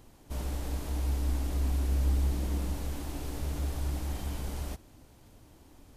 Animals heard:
Blue Jay